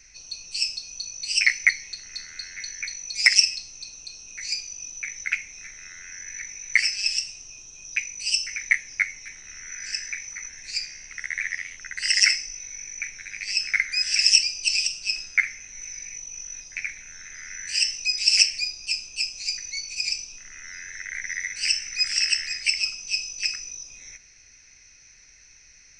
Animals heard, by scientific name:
Dendropsophus minutus, Dendropsophus nanus, Pithecopus azureus